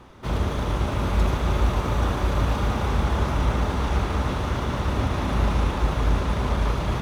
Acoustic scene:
street